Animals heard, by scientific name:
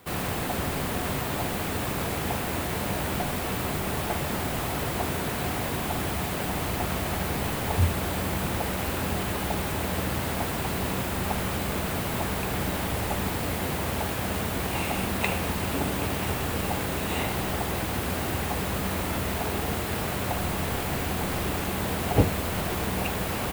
Poecilimon sanctipauli